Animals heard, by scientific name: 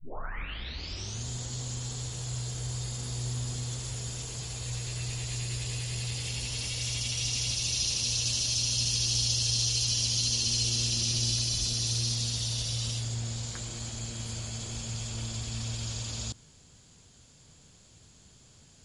Neotibicen tibicen